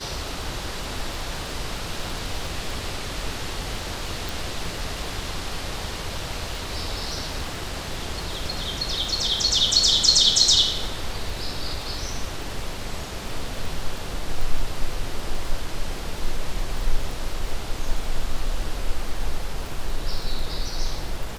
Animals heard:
Magnolia Warbler, Ovenbird